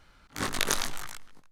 snack bag-1
holding snack bag, Recorded w/ m-audio NOVA condenser microphone.